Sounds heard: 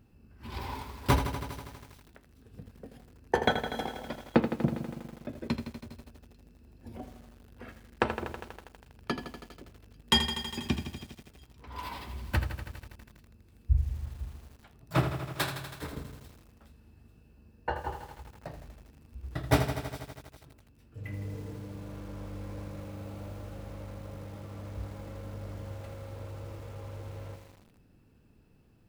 cutlery dishes, footsteps, microwave, wardrobe drawer open close